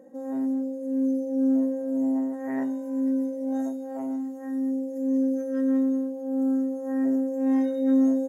Singing Bowl singing
Tibetan singing bowl played with soft mallet.
Low cut for ya n all.
Rode NTK mic as per usual.
Namaste!
bowl, meditation, sing, yoga